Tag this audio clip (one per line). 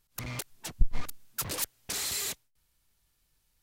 music
mechanical
noise
tape